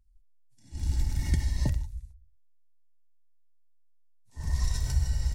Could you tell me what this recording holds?
Moving the grave stone(3lrs,mltprcssng)
The sound of a gravestone slab being dragged. Various movement variations. Enjoy it. If it does not bother you, share links to your work where this sound was used.
sound, monument-stone, rubble, grave-stone, rumble, scary, movie, tomb-stone, cinematic, sound-design, grave, film, stones, rocks, horror, gravel, pebbles, sfx, sarcophagus, foley, creepy, stone, slab, sinister, tomb, sound-effect, effect, thrill, game